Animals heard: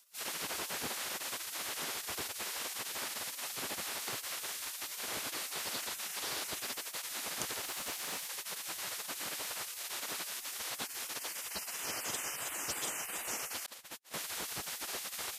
Ovenbird